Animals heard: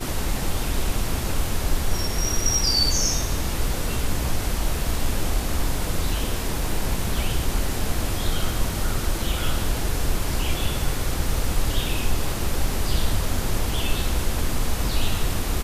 American Crow, Black-throated Green Warbler, Red-eyed Vireo